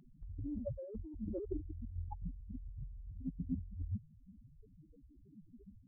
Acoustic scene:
car